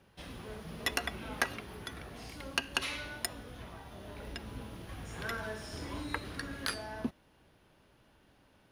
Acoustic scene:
restaurant